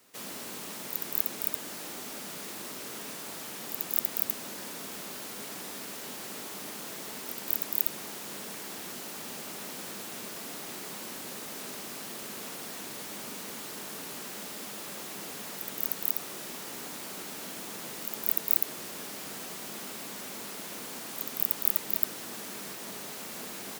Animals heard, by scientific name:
Barbitistes yersini